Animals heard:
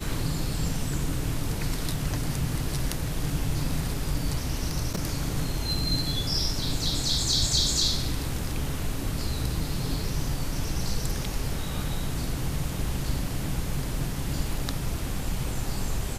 Black-throated Blue Warbler, Black-throated Green Warbler, Blackburnian Warbler, Ovenbird